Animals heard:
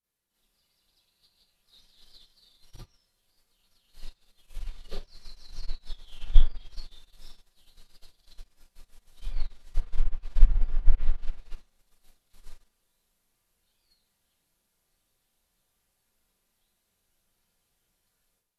Eurasian Skylark, Hawaii Amakihi